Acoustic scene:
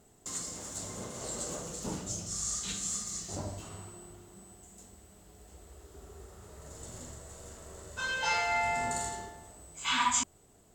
elevator